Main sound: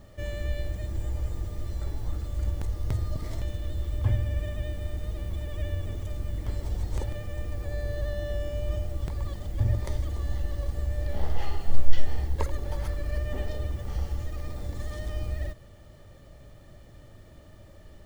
mosquito